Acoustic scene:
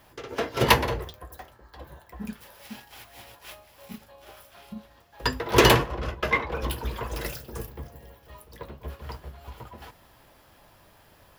kitchen